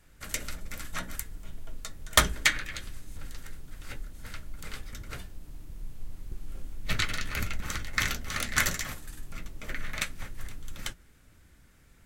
Window Blinds Open Close
Window blind opening and closing.